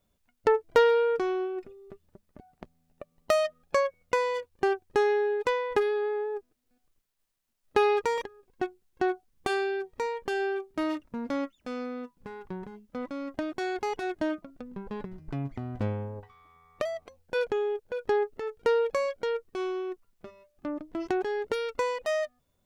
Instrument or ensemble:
acoustic guitar